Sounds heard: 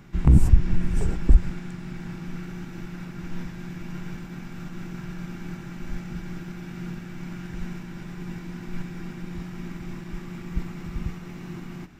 microwave